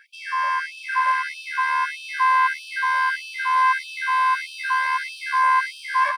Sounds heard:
wind instrument and woodwind instrument, musical instrument, music